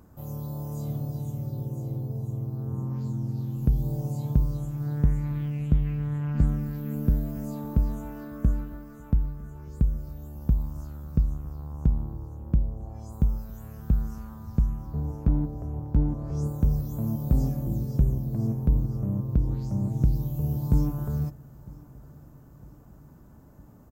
Arturia Minibrute + Korg M3 + Drums
88 BPM